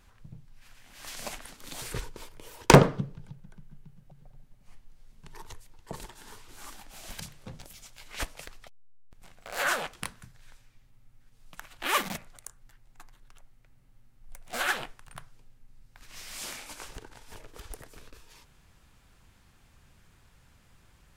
unzip leather boots, take off and drop on wood floor
boots, drop, floor, leather, off, take, unzip, wood